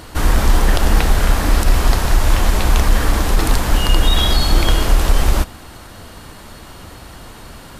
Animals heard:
Hermit Thrush